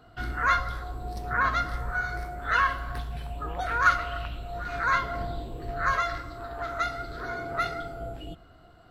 Some Canada Geese honking very loudly in the early morning in High Park in Toronto. Lots of other birds around too and an airplane, along with people walking by.